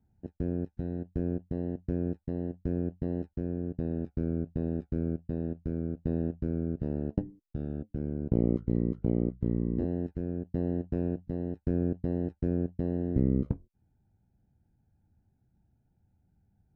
Song2 BASS Fa 4:4 80bpms
Bass, 80, rythm, Fa, Chord